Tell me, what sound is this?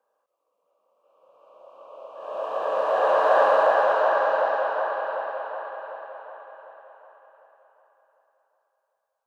A lot of effort and time goes into making these sounds.
Strange sounds emanating from places best forgotten.
Produced with Ableton.